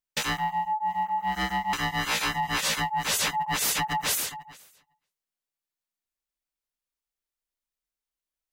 Harsh FM World 7
ΑΤΤΕΝΤΙΟΝ: really harsh noises! Lower your volume!
Harsh, metallic, industrial sample, 2 bars long at 120 bpm with a little release, dry. Created with a Yamaha DX-100